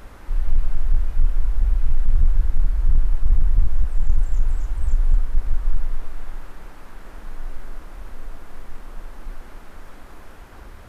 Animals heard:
Blackburnian Warbler, Red-breasted Nuthatch